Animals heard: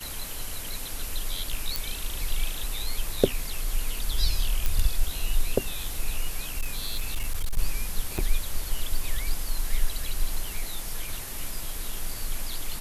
Eurasian Skylark, Hawaii Amakihi